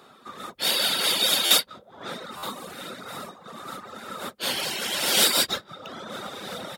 Mouth Breating
Mouth breathing, close miked in studio.
breating, close, exciting, Mouth, studio